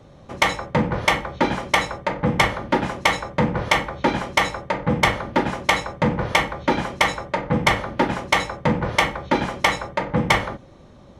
natural sounds recorded with tascam dr 05 and rework with adobe audition,recycle,soundforge 7 and fl studio
beat, breakbeat, drumloops, drums, indus